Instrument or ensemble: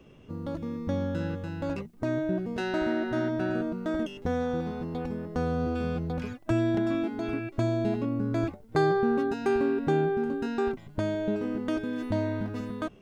acoustic guitar